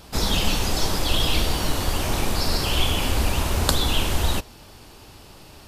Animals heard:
Eastern Wood pewee, Ovenbird, Red-eyed Vireo